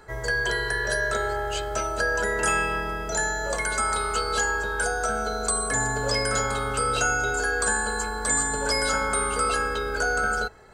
I have refurbished the 150 years old musuc box. Now a little bit richer sound, n'............ c'....... est...... pas,,,,zzzzzzzzzzzzzzz
antique, music-boxes, instruments